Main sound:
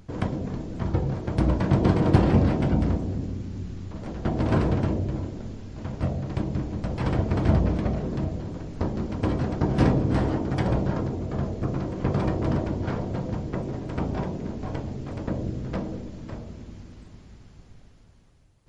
drums